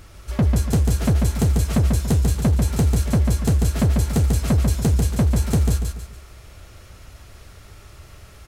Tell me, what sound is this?
Tekno Loop 1
175 BPM, made with Caustic 3.